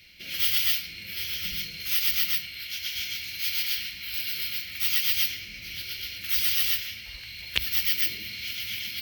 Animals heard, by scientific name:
Pterophylla camellifolia